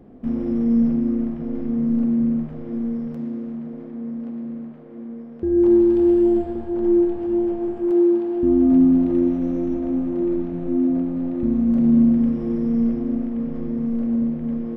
Slow Sad Tones
A slow sad tone loop